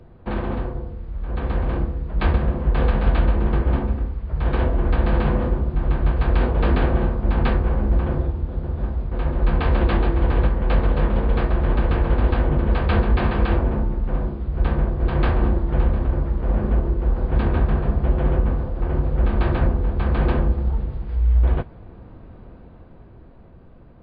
Lasiruutu resonoi, lasi tärisee / Window, glass pane, resonating, low frequence rumble, rattle, a close sound
Ikkuna kolisee, helisee, lasi tärisee, resonoi, matalaa jyminää. Lähiääni.
Äänitetty / Rec: Analoginen nauha / Analog tape
Paikka/Place: Suomi / Finland / Yle / Tehostearkisto / Soundfx-archive
Aika/Date: 1980-luku / 1980s